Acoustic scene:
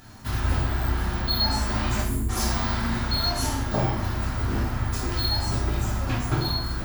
bus